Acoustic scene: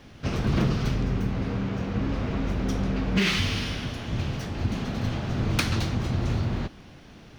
bus